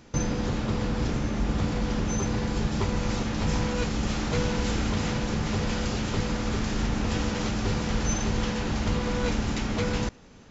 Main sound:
slide rail